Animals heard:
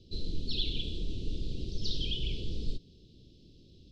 Black-throated Blue Warbler, Red-eyed Vireo